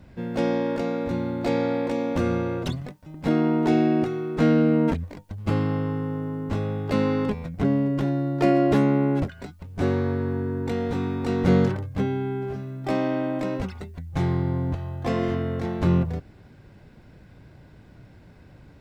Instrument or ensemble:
acoustic guitar